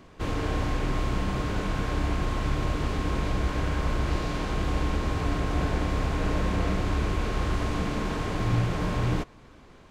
Thailand hotel hallway heavy ventilation hum +distant voices, man spits middle
hallway, hotel, hum, Thailand